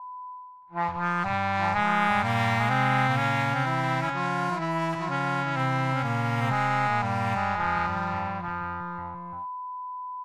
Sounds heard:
wind instrument and woodwind instrument, musical instrument, music